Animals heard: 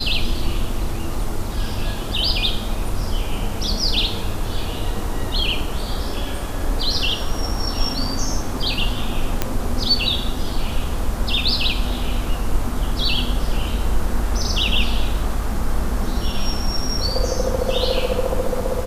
Black-throated Green Warbler, Pileated Woodpecker, Red-eyed Vireo